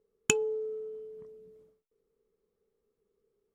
SanzAnais 69 A3 fresh
a sanza (or kalimba) multisampled
percussion, kalimba, sanza, african